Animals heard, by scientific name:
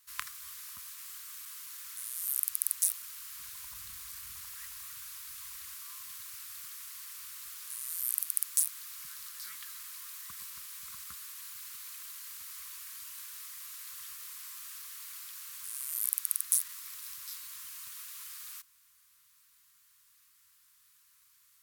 Poecilimon gracilis